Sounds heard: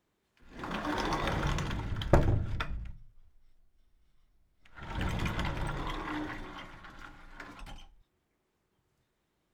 sliding door, door, domestic sounds and home sounds